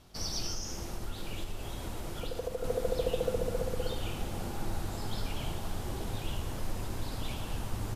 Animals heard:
Black-throated Blue Warbler, Pileated Woodpecker, Red-eyed Vireo